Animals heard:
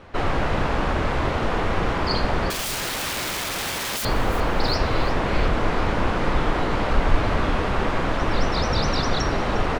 Dusky Flycatcher, MacGillivray's Warbler